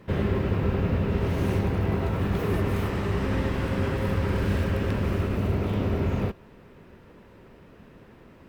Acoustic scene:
bus